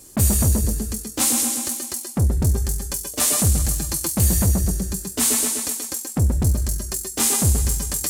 120 Metallic Beat 04
4 bar Glitch/IDM drum loop. 120 BPM.
120-BPM, Beat, Drums, Electronica, Glitch, IDM, Loop